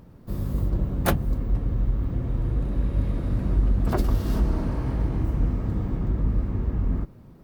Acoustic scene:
car